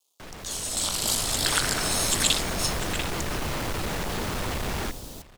Zombie eating flesh
Inhuman creature zombie-like gasps. Zombie voices acted and recorded by me. Using Yamaha pocketrak W24.
brute, beast, flesh, horror, male, bark, breath, inhuman, zombie, moan, gasps, undead, snort